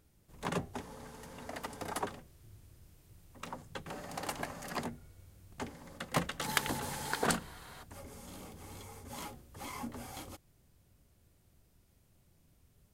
Printing one page.